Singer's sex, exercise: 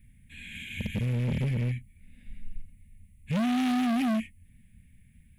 male, long tones